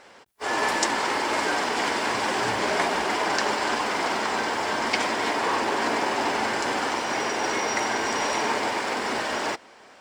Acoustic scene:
street